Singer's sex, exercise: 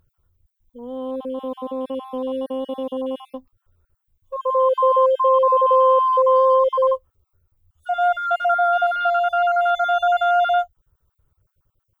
female, long tones